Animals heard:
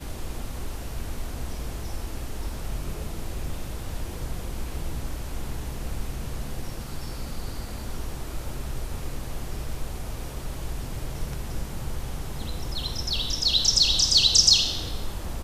Ovenbird, Pine Warbler, Unknown Mammal